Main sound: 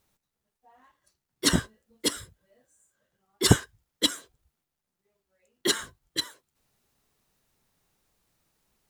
cough